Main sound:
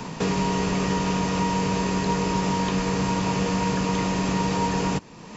pump